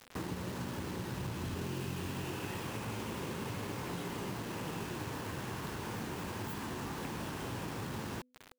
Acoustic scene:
residential area